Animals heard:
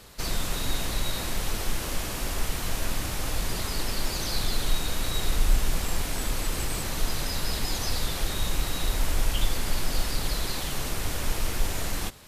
Golden-crowned Kinglet, Mountain Chickadee, Western Tanager, Yellow-rumped Warbler